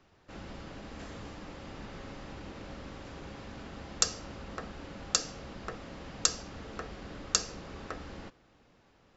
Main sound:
valve